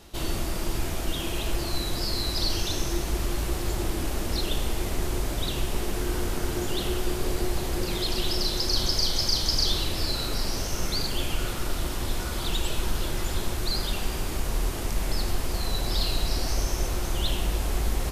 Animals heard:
Black-throated Blue Warbler, Black-throated Green Warbler, Ovenbird, Red-eyed Vireo